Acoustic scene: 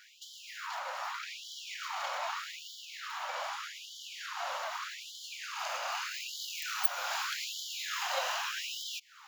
street